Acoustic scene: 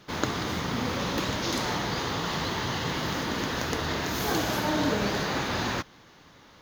residential area